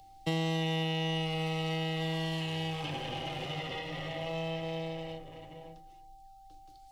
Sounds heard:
bowed string instrument, musical instrument, music